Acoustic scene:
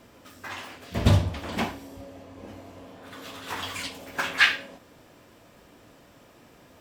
restroom